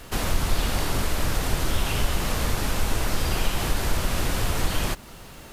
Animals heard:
Red-eyed Vireo